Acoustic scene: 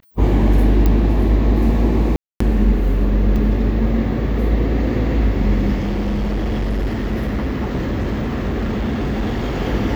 street